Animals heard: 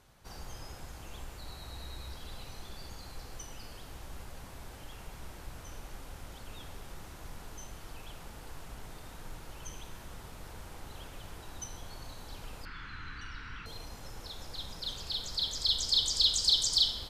Ovenbird, Red-eyed Vireo, Rose-breasted Grosbeak, Winter Wren